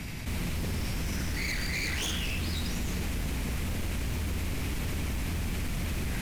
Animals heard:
Black-throated Green Warbler, Swainson's Thrush